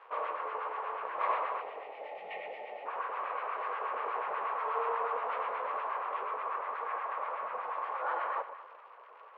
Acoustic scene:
cafe